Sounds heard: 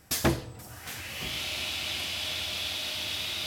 sawing, tools